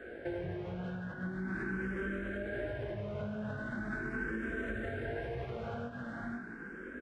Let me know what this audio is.
train with one stop and ends in train station, and walk out from train